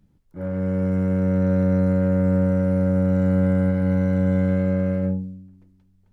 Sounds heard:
bowed string instrument, musical instrument, music